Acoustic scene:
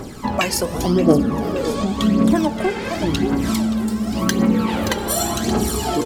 restaurant